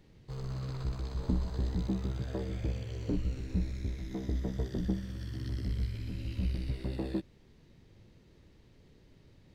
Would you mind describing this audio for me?
Insects Of Saturn
alien, ambient, ARP, background, bass, creep, danger, deep, insect, loop, low, Saturn, space, swarm, warning